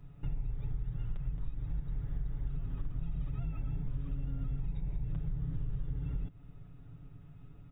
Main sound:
mosquito